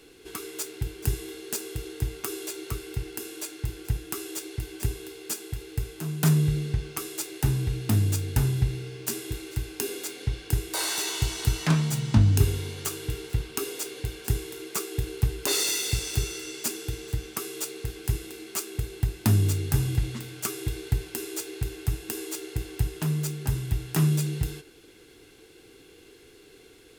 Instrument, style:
drum kit, latin